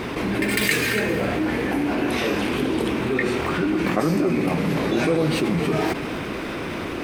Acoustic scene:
crowded indoor